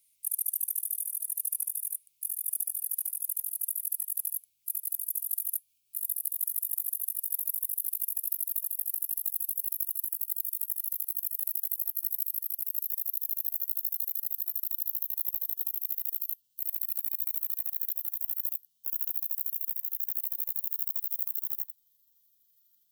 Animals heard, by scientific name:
Tettigonia viridissima